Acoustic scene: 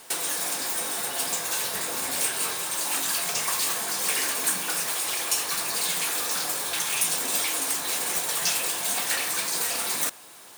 restroom